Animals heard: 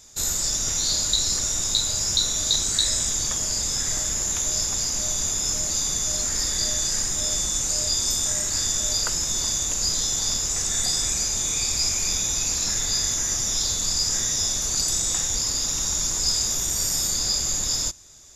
Ferruginous Pygmy-Owl, Tawny-bellied Screech-Owl, unidentified bird